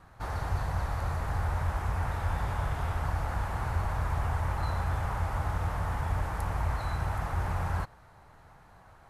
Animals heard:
unidentified bird